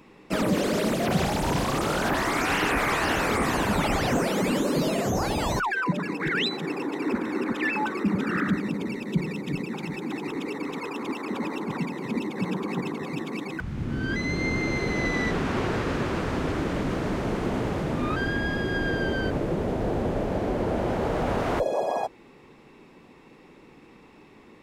8-LCR-SFX
A Morphagene reel with 8 splices, each with 3 sounds panned left, centre and right